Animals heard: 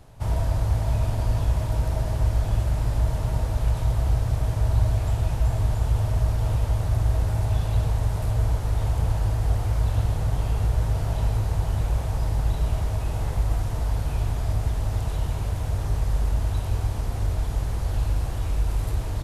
Red-eyed Vireo